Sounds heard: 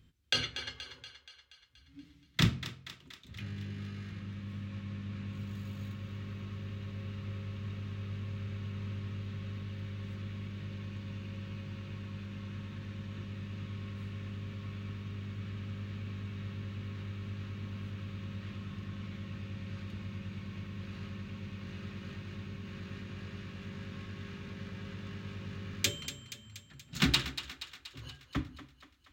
cutlery dishes, microwave